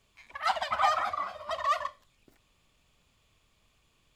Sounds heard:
fowl, livestock and farm animals and working animals, animal